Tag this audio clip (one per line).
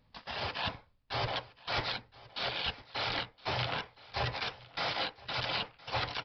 freezer
household
ice
kitchen
knife
scrape
stab